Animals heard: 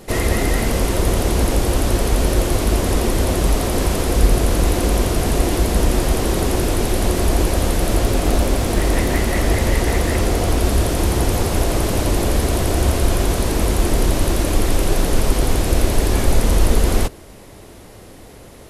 White-breasted Nuthatch